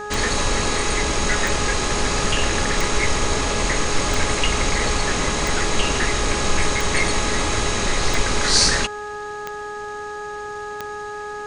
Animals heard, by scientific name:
Boana bischoffi, Sphaenorhynchus surdus